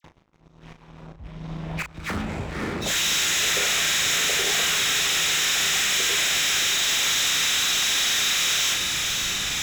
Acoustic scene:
restroom